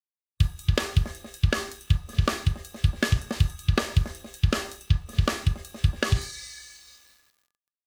DayvFunk with Ride
this is a funky old-school breakbeat inspired by the amen break and other such beats. Created with Reason 4.0 and the Reason Drumkits 2.0. this is the version with the ride instead of the hihat.
amen, breakbeat, drumnbass, funky, jungle, old-school